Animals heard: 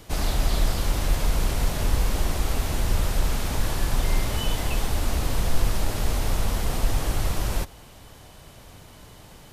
Hermit Thrush, Ovenbird